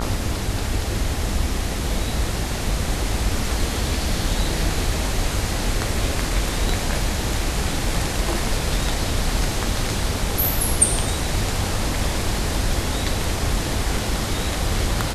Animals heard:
Eastern Wood-Pewee